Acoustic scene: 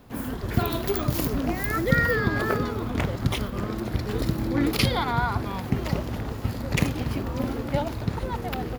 park